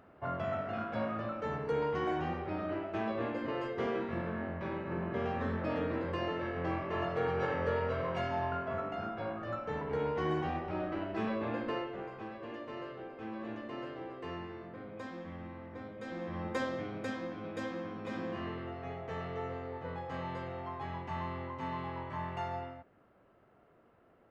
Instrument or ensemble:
solo piano